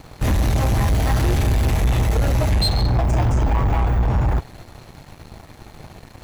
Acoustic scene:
bus